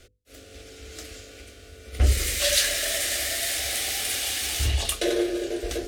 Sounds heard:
running water